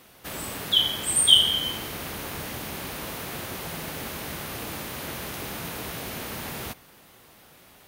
Forest ambient afternoon
A calm afternoon in a forest on Tenerife, Spain in December. Recorded with an Olympus LS-12 and a Rycote windshield.
wind, nature, canaries, winter, insect, autumn, bird, field-recording